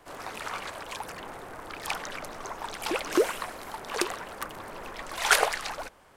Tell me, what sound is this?
Gentle waves lapping against rocks on a lake in Eastern Washington.